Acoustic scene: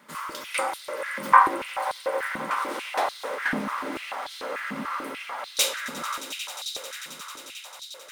restroom